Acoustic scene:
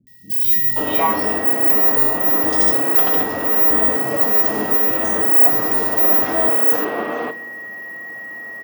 bus